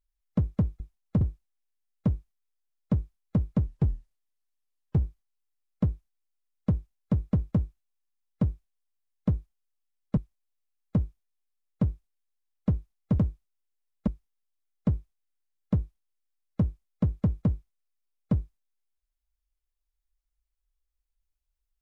AcidMachine Beat Tempo 70
A basic beat using AcidMachine Beta online. Tempo 70.
an interest kick pattern
pattern, 70-bpm, acid, drum, beat, kick